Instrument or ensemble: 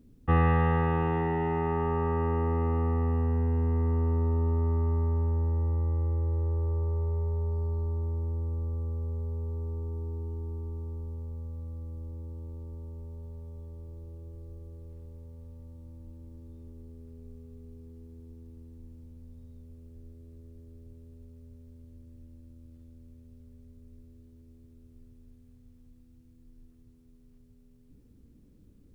grand piano